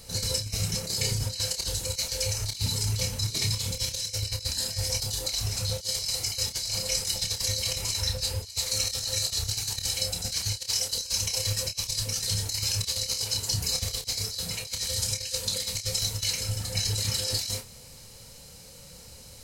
Gas Water Boiler
Recording of a relatively loud domestic gas boiler. The time clock is audible and clicks regularly. Recorded on a Wileyfox Storm phone.
ticking, bubbling, rumble, creak